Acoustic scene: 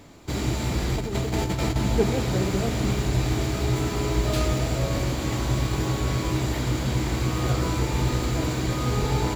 cafe